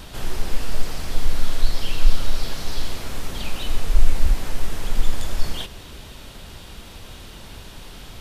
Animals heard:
Ovenbird, Red-eyed Vireo